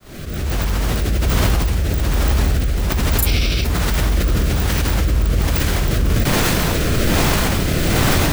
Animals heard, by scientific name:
Pholidoptera fallax